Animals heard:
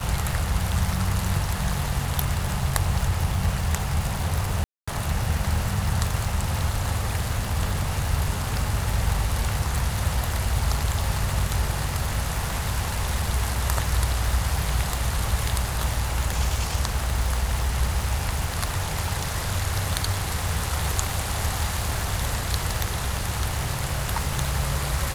Gray Catbird